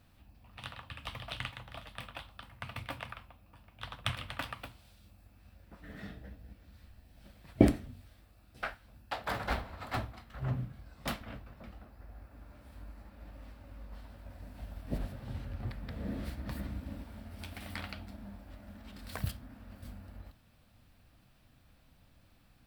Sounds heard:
keyboard typing, window open close